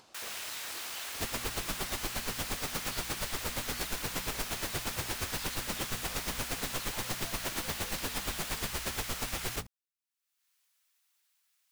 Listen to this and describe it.
Thailand rural village among bamboo huts nearby birds, occasional bg vehicle
birds, field-recording, rural, Thailand, village